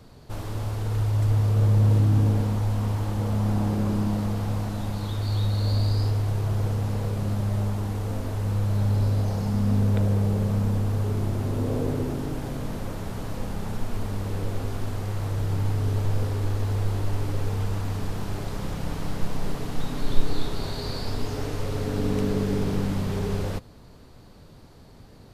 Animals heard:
Black-throated Blue Warbler, Chestnut-sided Warbler